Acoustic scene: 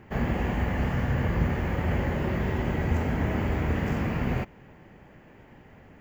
street